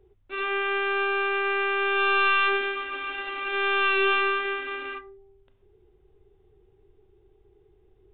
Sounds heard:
bowed string instrument, musical instrument, music